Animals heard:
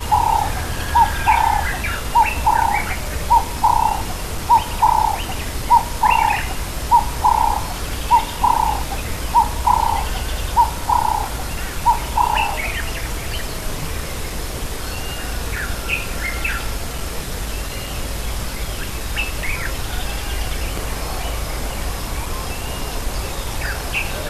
Common Bulbul, Ring-necked Dove